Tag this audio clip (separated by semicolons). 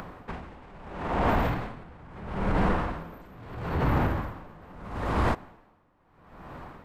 2012; Omsk; Russia; atmo; atmosphere; bridge; cars; noise; road; rumble